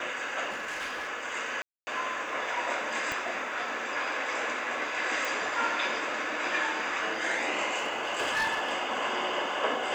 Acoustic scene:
subway